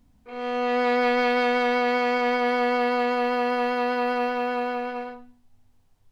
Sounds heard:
bowed string instrument, musical instrument, music